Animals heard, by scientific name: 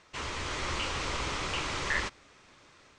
Boana bischoffi